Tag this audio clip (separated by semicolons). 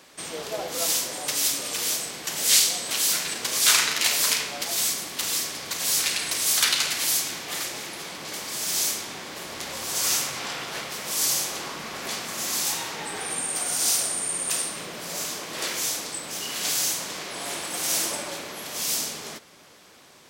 balcony; city; early; havana; morning; old; town